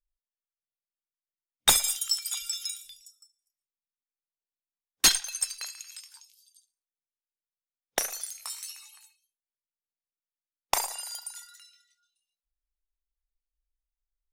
Glass Bottle Breaking
Smashing beer bottles and other glass objects on concrete floor.
Recorded and performed by students of the Animation and Video Games career from the National School of Arts of Uruguay, generation 2021, during the Sound Design Workshop.
Oktava MK-12
Zoom H4n
Manfrotto Carbon Fiber Boom Pole
bottle, break, shatter